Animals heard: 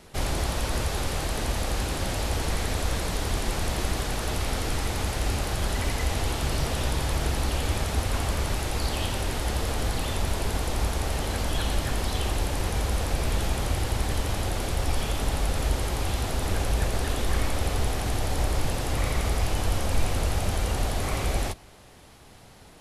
American Robin, Red-eyed Vireo